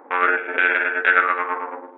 Vargan NT loop 003
harp, jaw, khomus, vargan